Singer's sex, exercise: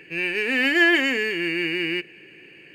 male, arpeggios